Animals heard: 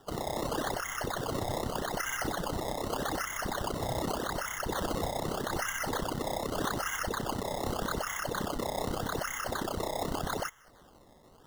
Black-faced Antthrush, Gray-fronted Dove, Great Antshrike, unidentified bird